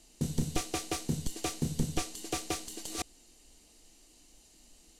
170 amen mangled 5
A mangled Amen breakbeat
amen, bass, dnb, drum, idm, jungle, mangled, processed, winstons